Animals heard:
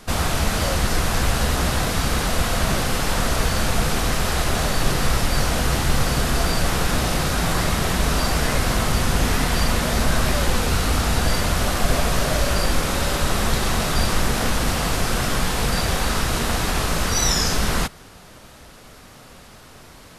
unidentified bird